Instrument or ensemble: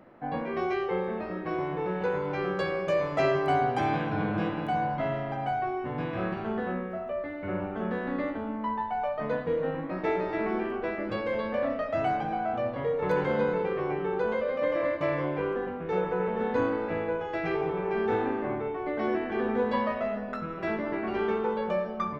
solo piano